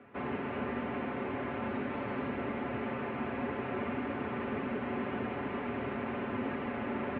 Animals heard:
Magnolia Warbler